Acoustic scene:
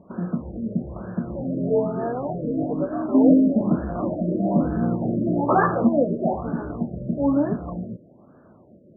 crowded indoor